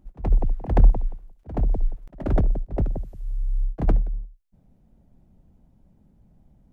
SPS 1 Machinedrum processed bz Eventide H3000 DS/E
eventide, percussion, drum, machinedrum